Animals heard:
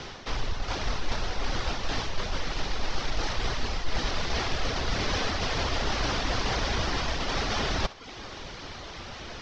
Black-capped Chickadee